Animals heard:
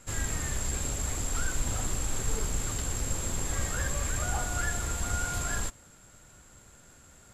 Gray-headed Chachalaca, Long-tailed Manakin